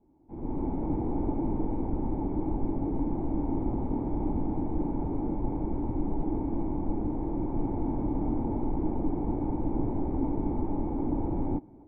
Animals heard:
Black-throated Blue Warbler, Brown Creeper